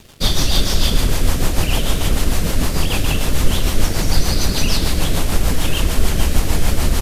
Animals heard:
Chestnut-sided Warbler, Ovenbird, Red-eyed Vireo